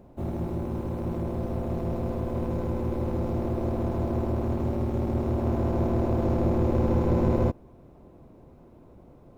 some sort of, buss? thing I created in adobe audition.